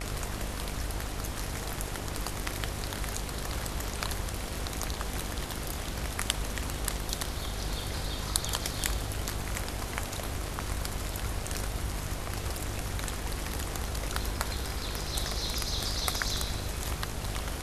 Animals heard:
Ovenbird